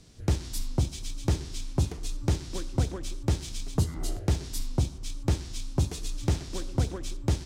120bpm Loop P105
Processed acid-loop 120 bpm with drums and human voice